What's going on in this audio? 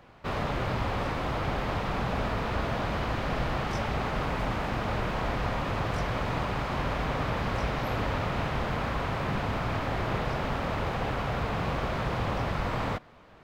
Far ambiance at Luzech
This ambiance has been recorded at Luzech (France) on a hill, far from a bit everything. You can hear the Lot (river) making some filtered white noise.
ambience, ambient, distant, far, field, recording, river, town, village, waterstream, white-noise